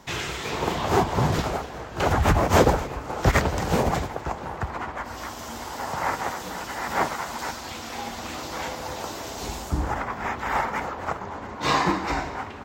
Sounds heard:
running water, toilet flushing